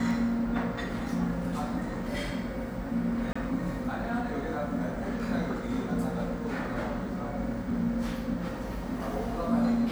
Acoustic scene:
restaurant